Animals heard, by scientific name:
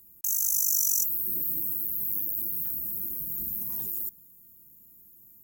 Tettigonia cantans